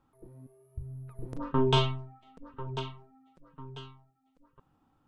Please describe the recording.
Good day. This atmosphere, texture sound make by Synth1. Hope - you enjoy/helpful
effects, fx, gameaudio, gamesound, sfx, sound-design, sounddesign